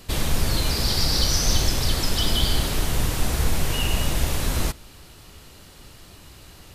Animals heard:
Black-throated Blue Warbler, Ovenbird, Red-eyed Vireo